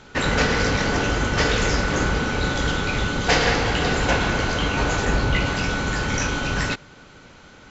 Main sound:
pump